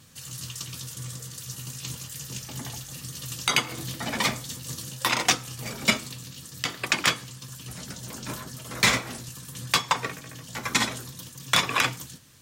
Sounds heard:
cutlery dishes, running water